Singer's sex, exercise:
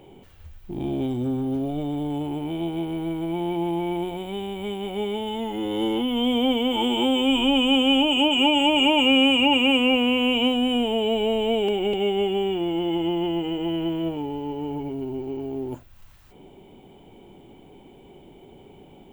male, scales